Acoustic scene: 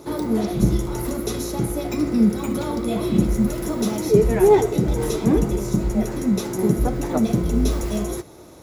restaurant